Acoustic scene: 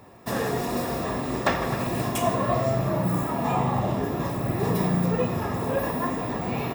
cafe